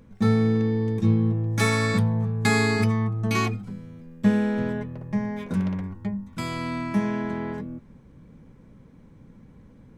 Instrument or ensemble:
acoustic guitar